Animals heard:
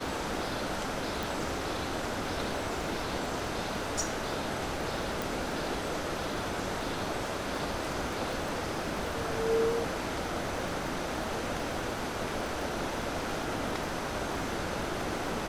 Rufous-capped Warbler